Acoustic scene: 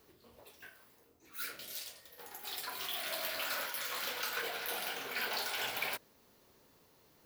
restroom